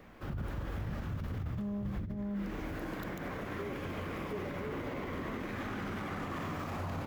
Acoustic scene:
residential area